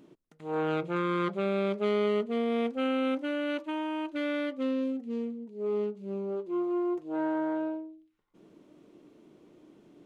Part of the Good-sounds dataset of monophonic instrumental sounds.
instrument::sax_alto
note::D#
good-sounds-id::6677
mode::major
Intentionally played as an example of scale-bad-dynamics-staccato